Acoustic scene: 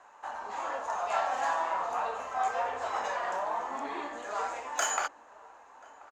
restaurant